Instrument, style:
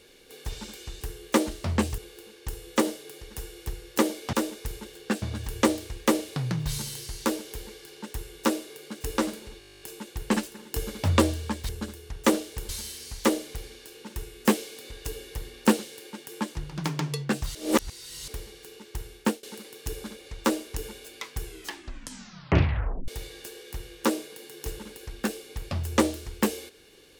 drum kit, funk